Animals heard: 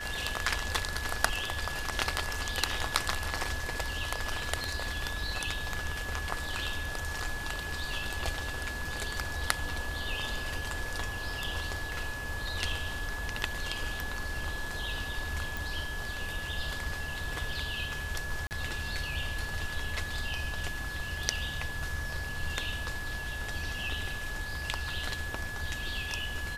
Black-throated Green Warbler, Eastern Wood pewee, Red-eyed Vireo